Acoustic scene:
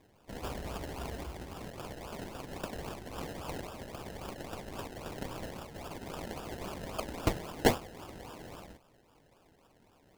kitchen